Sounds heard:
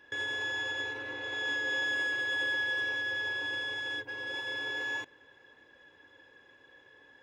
bowed string instrument, musical instrument, music